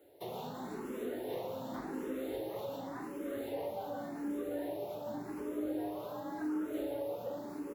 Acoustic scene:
cafe